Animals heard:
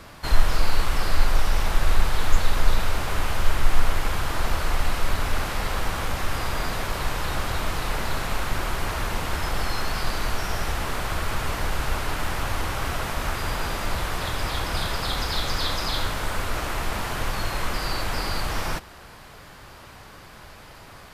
Black-throated Blue Warbler, Black-throated Green Warbler, Ovenbird